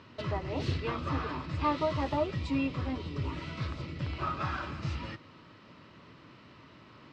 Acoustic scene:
car